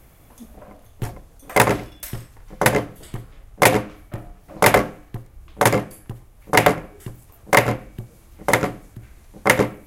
Hitting a table